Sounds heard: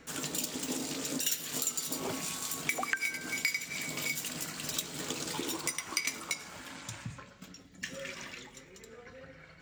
cutlery dishes, phone ringing, running water